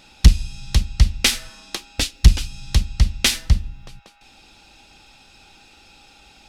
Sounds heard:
drum, drum kit, percussion, musical instrument, music